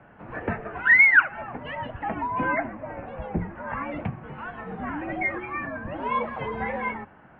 Kids Playing Sound Effect
Hello. Greeting. I went with my daughter in one park and recorded the sound of all children playing. Hope you will enjoy this sound in your project.
children, kid